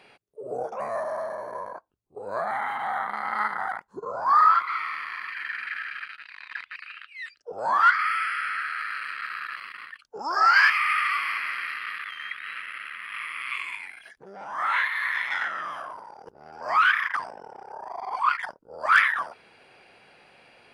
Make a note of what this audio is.
Monster Screaching
An odd noise that I can make by inhaling air and tightening my throat. Sounds like a monster howl.